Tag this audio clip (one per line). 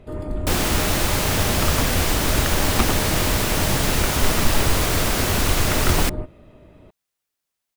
8-bit
computer
microprocessor
start
startup